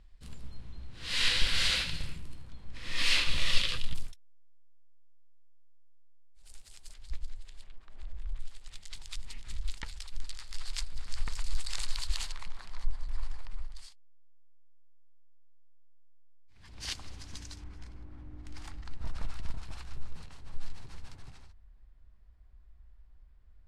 13 sand in a bucket
CZ, Czech, Panska, Pansk